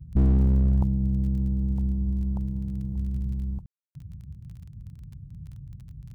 Sample02 (acid-B- 3)
Acid one-shot created by remixing the sounds of
303, synth, tb, one-shot, acid